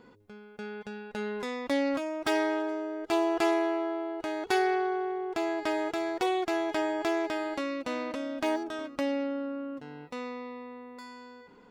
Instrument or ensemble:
acoustic guitar